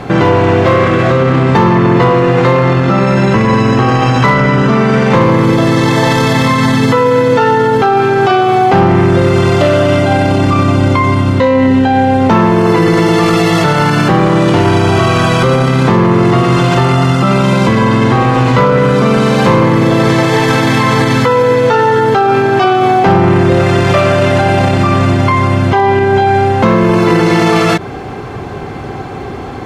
Bewitched - Dark Hip Hop Music
This is a hip hop beat with a dark twist. Would work great for cinematic use in a horror or action film to build tension and the feelin of horror! Created in FL Studio
background, hip, hop, beat, rainy, scary, dance-music, RB, thunder, music, dance, dark, rap